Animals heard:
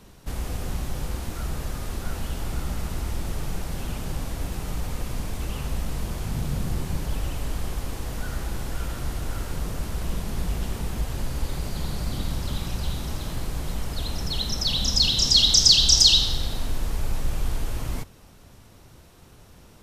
American Crow, Ovenbird, Pine Warbler, Red-eyed Vireo, Tufted Titmouse